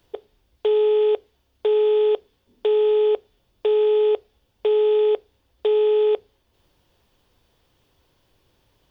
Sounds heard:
telephone, alarm